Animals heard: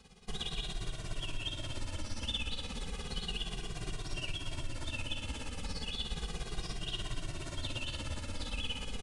Red-eyed Vireo